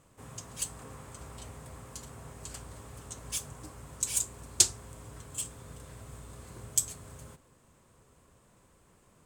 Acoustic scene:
kitchen